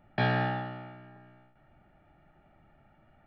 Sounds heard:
piano, keyboard (musical), musical instrument, music